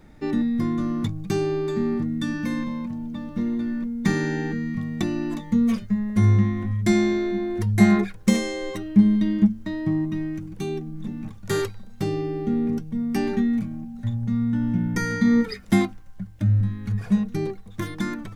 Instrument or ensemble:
acoustic guitar